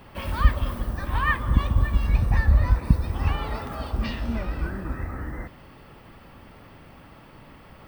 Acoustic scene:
park